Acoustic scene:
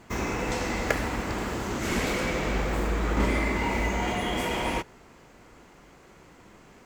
subway station